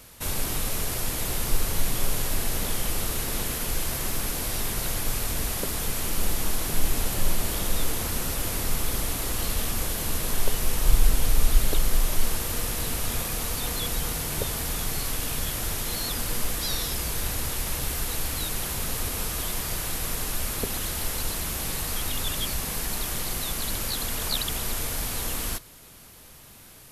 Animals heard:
Eurasian Skylark, Hawaii Amakihi